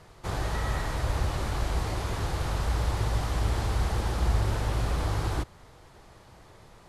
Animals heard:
unidentified bird